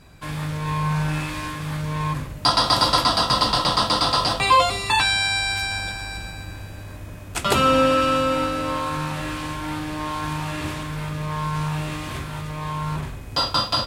Peliautomaatti, "Potti" / Old arcade game, "Kitty", mechanical playing sounds, some elctronic signals, big win, coins tinkle
Pelaamista, automaatin mekaanisia peliääniä ja sähköisiä signaaleja, lopussa iso voitto, rahan kilinää, kolikot kerätään.
Paikka/Place: Suomi / Finland / Kitee, Kesälahti
Aika/Date: 21.08.1993
Kolikot, Coin, Peli, Device, Laitteet, Suomi, Money, Arcade-game, Yle, Automaatti, Finland, Gambling, Gamble, Slot-Machine, Finnish-Broadcasting-Company, Laite, Soundfx, Raha, Uhkapeli, Game, Machine, Pelaaminen